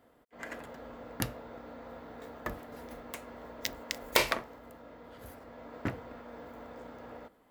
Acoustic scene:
kitchen